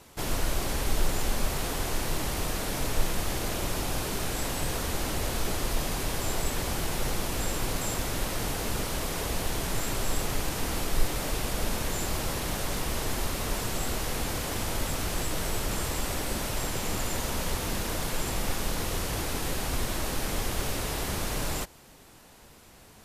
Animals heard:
Golden-crowned Kinglet